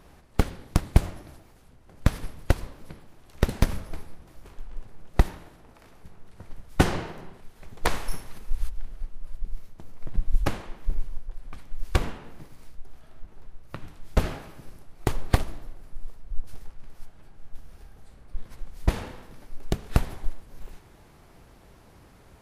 CLARKS Punch Hits body blows around the room
natural sounding bassy body blows and falls.
hit, impact, punch, thud